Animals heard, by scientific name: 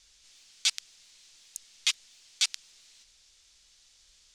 Isophya camptoxypha